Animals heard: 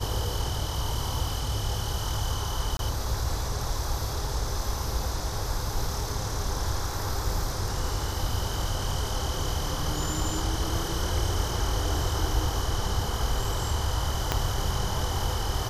Cedar Waxwing